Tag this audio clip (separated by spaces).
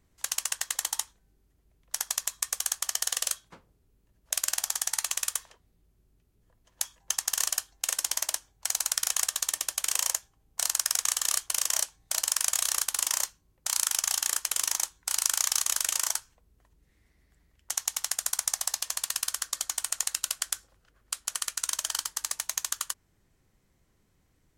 click clock crank mechanical turn wind